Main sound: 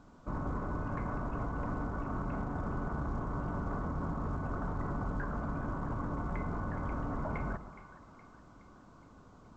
pump